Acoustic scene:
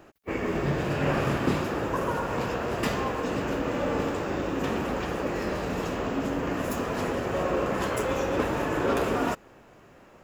crowded indoor